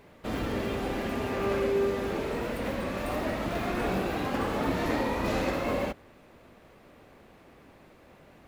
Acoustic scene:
subway station